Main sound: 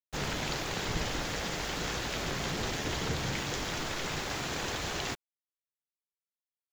rain